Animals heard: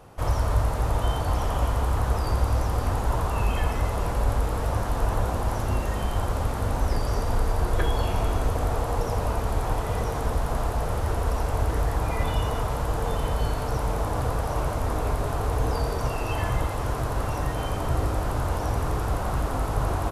Eastern Kingbird, Red-winged Blackbird, Wood Thrush